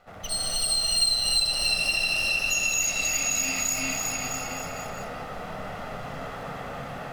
20200303 birds of spring
There is some cultural noise in the background, but the bird song is clear enough. This little fellow is a singing bird on a wire, looking for a mate on the morning of March 3, 2020 in Dartmouth, Nova Scotia.
Scotia, bird, spring, chirping, Nova